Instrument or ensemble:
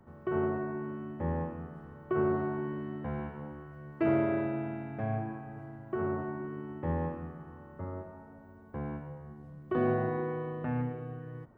solo piano